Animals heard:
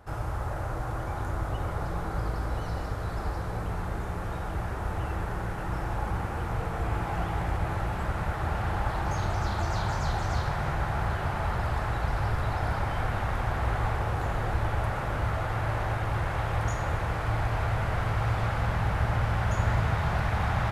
Ovenbird, unidentified bird